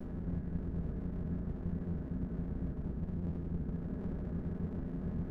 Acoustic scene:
residential area